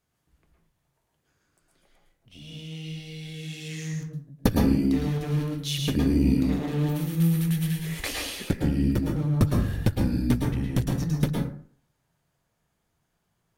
A bass beat of me Beatboxing
bass, dark, low, drum, hard, vocal, Beatbox, beat, Kick